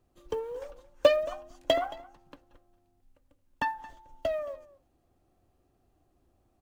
succession of glissandos made on violin strings. recorded with Rode NT4 mic->Fel preamplifier->IRiver IHP120 (line-in) / glissandos en cuerdas de violin